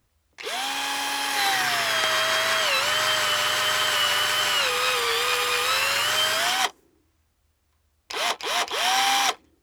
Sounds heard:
drill, power tool, tools